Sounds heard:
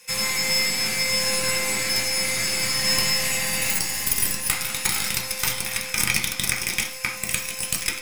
keychain, vacuum cleaner